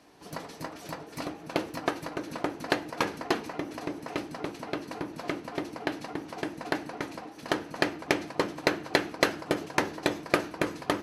Billeter Klunz 50kg forging hot steel.